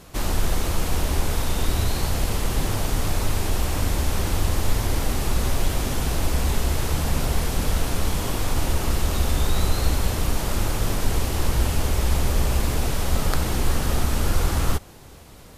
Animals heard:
Eastern Wood pewee